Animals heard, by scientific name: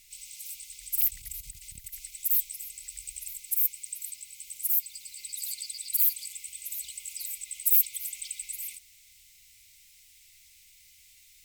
Ephippiger ephippiger